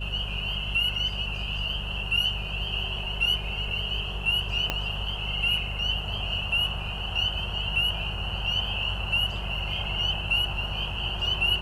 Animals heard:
American Robin